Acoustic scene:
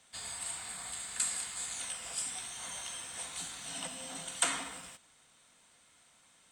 cafe